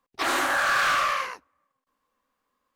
Short processed samples of screams